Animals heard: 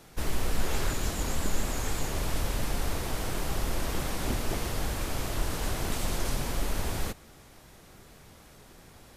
Black-and-white Warbler